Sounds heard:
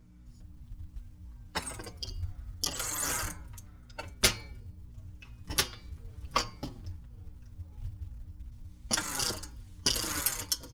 bicycle, vehicle